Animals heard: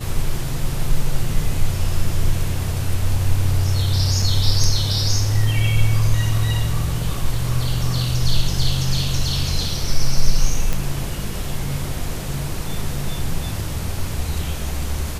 Black-throated Blue Warbler, Blue Jay, Common Raven, Common Yellowthroat, Ovenbird, Song Sparrow, Wood Thrush